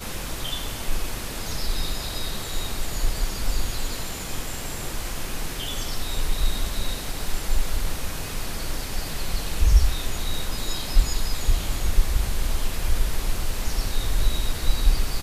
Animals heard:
Golden-crowned Kinglet, Mountain Chickadee, Red-breasted Nuthatch, Western Tanager, Yellow-rumped Warbler